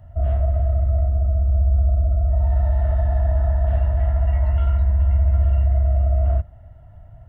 Atmosphere - Horror 1 (Loop)
A little horror-atmo i made with cubase 7. If you wanna use it for your work just notice me in the credits. So have fun with it.
For individual sounddesign or foley for movies or games just hit me up.
Edit:
Over 12000 Downloads! Never thought so many people would use this.
16bit, Ambient, Atmossphere, background, Creepy, cry, dark, dissonant, distorted, drum, drums, far, fear, game, Horror, loop, monster, movie, rumble, Scream, sfx, slow, synth, terrible, tom, toms, video, wave